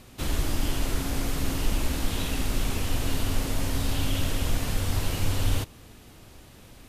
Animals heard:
Red-eyed Vireo